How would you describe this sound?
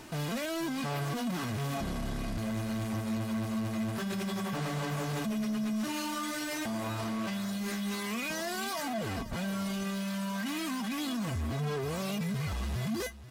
Angry Wobbles
angry, Blah, dubstep, Ex, rant, Wife, wobble